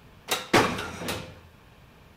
die, industrial, machine, factory, field-recording, metal, processing